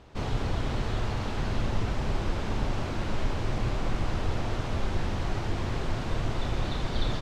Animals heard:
Ovenbird